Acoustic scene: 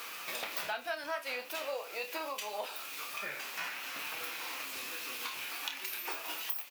restaurant